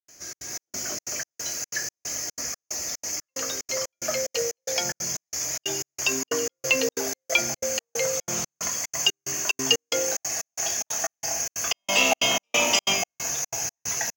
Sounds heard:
phone ringing, running water